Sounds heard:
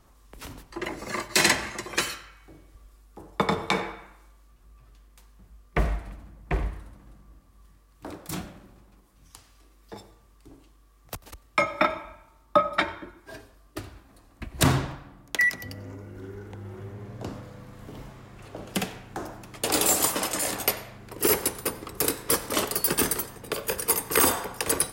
cutlery dishes, footsteps, microwave, wardrobe drawer open close